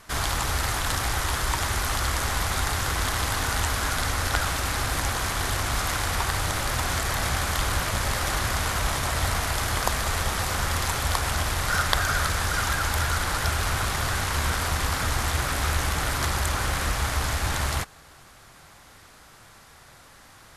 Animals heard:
American Crow